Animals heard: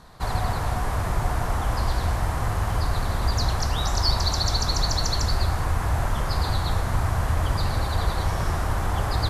American Goldfinch